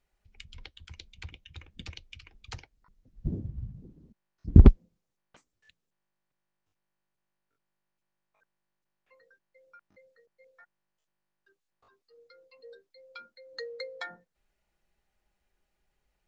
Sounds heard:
keyboard typing, phone ringing